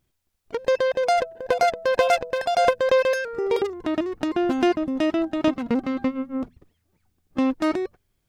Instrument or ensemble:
acoustic guitar